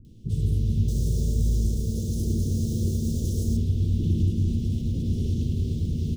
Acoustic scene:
bus